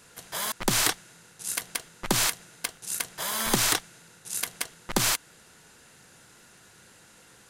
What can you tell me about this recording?
Rhythmic Drum loop using sounds from a Polaroid camera,vinyl scratches and New Era 808 VST. 84BPM , no Kick. Have fun!
84, BPM, Drum, Loop